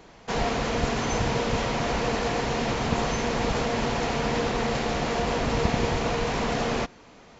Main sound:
fan